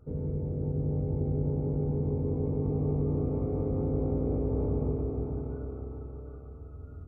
Ambient level / location night sound 5
Level sound, ambient.